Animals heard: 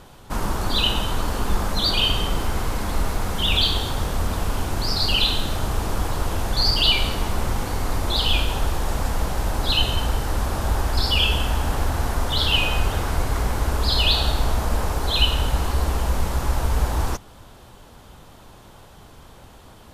Red-eyed Vireo